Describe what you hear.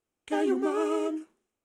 CAILLOUX MAN
voice, PROD, male, low, gweebit